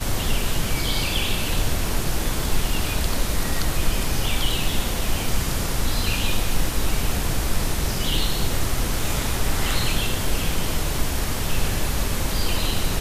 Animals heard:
Hermit Thrush, Red-eyed Vireo